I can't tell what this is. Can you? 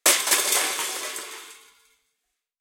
COKE CAN CHAOS C42 001
There were about twenty coke cans, four plastic cups, a garbage pail and an empty Culligan water bottle. These were arranged in various configurations and then kicked, dropped, smashed, crushed or otherwise mutilated. The sources were recorded with four Josephson microphones — two C42s and two C617s — directly to Pro Tools through NPNG preamps. Final edits were performed in Cool Edit Pro. The C42s are directional and these recordings have been left 'as is'. However most of the omnidirectional C617 tracks have been slowed down to half speed to give a much bigger sound. Recorded by Zach Greenhorn and Reid Andreae at Pulsworks Audio Arts.
bin, bottle, c42, c617, can, chaos, coke, container, crash, crush, cup, destroy, destruction, dispose, drop, empty, garbage, half, hit, impact, josephson, metal, metallic, npng, pail, plastic, rubbish, smash, speed, thud